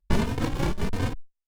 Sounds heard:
whispering, human voice